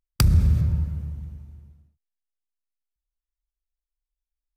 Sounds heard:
thump and thud